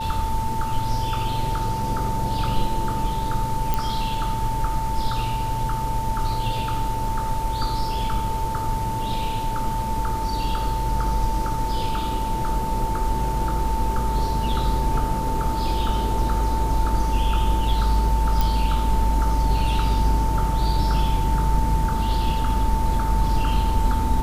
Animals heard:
Black-throated Blue Warbler, Eastern Chipmunk, Ovenbird, Red-eyed Vireo